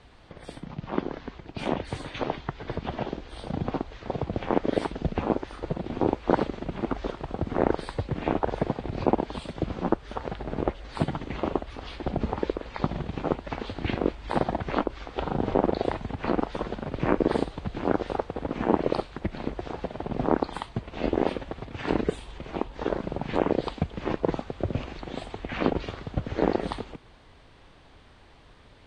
Walking in snow x
Walking in snow. Germany / Kiel / Winter 2022
field-recording, foot, footsteps, snow, walk, walking, winter